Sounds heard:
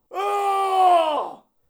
screaming, shout, human voice